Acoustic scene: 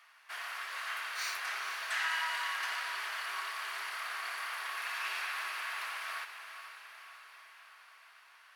subway station